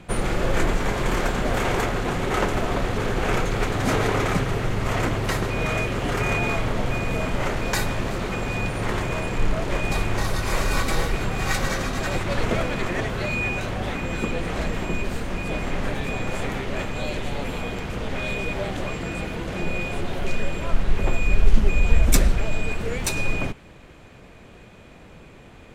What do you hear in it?
reversing moving trucks
Trucks moving back and forth during a training exercise. Could be used for a construction site or an emergency report. Some radios can be heard in the background.
field-recording, pan, moving, binaural, reverse, truck